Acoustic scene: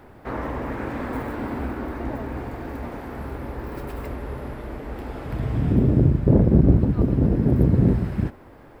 street